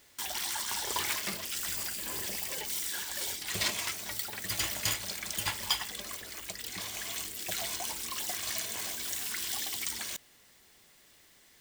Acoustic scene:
kitchen